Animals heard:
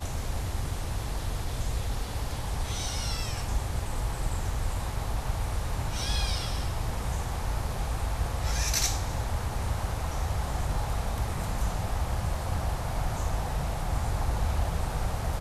Gray Catbird